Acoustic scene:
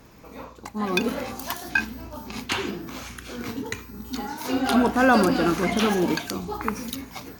restaurant